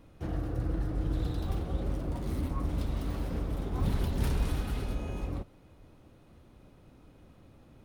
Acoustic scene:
bus